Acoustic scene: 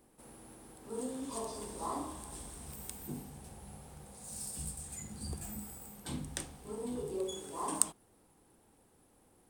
elevator